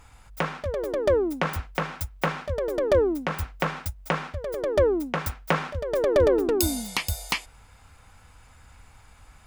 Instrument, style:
drum kit, latin